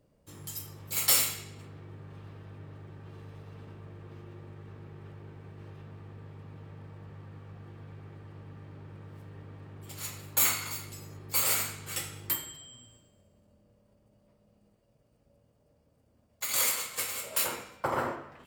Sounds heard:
cutlery dishes, microwave